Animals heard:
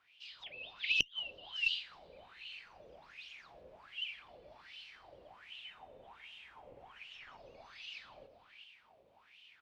Black-capped Chickadee, Black-throated Blue Warbler, Chestnut-sided Warbler, Mourning Warbler, Ovenbird, Red-eyed Vireo, Scarlet Tanager